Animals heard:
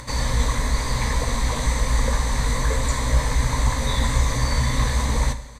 Orange-billed Nightingale-Thrush